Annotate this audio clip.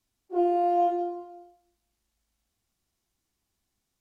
tuba note17
game, games, sounds, video